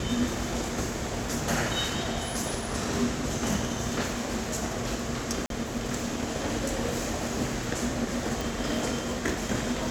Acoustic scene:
subway station